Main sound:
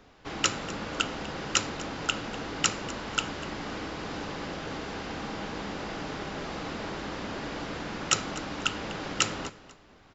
valve